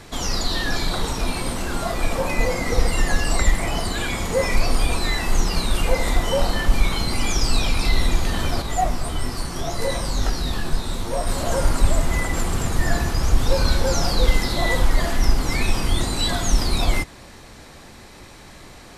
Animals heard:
Rufous-collared Sparrow, Yellow-backed Oriole